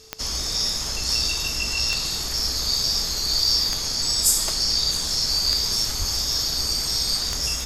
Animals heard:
Little Tinamou